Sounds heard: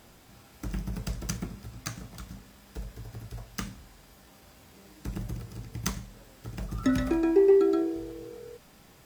keyboard typing, phone ringing